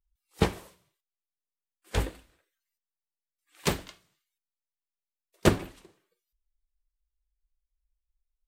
Bag Of Flour Dropped On Counter Top
A bag of flour is taken from a shelf and dropped onto a counter top.
drop, thud, bag, sack, dropped, flour, dropping, smack